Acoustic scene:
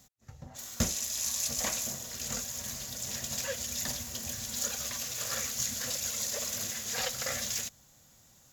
kitchen